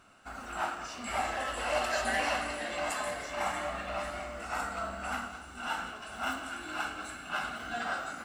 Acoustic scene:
cafe